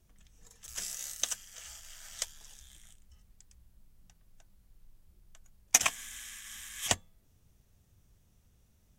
A medium format camera. Shutter release at 1 second.
camera, format, mechanic, medium, old, relase, shutter